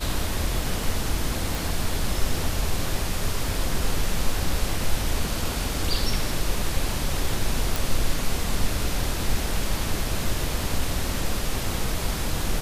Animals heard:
Acadian Flycatcher